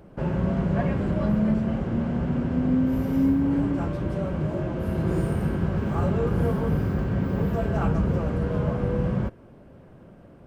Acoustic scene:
subway